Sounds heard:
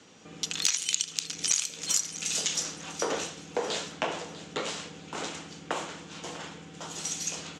footsteps, keychain